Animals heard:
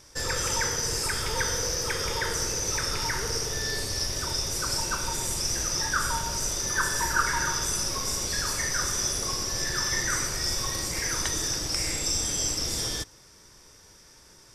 Amazonian Motmot, Gray Antbird, Plain-winged Antshrike, Thrush-like Wren